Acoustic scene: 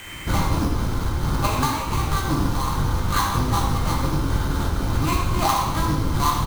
bus